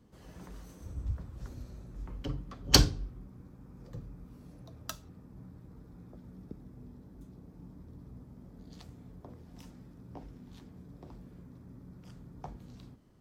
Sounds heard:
door open close, footsteps, light switch